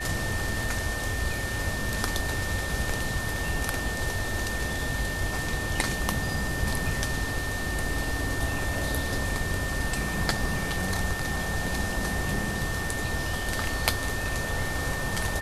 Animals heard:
unidentified bird